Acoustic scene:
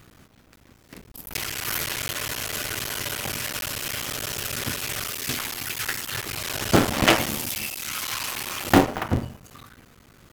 kitchen